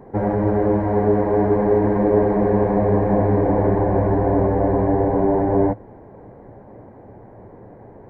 made this with several effects because I don't play keyboards but love drones. Made with Line6 POD no amps, just different filters and delays
binaural, echo, reverb